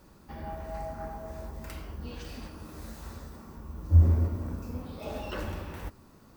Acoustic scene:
elevator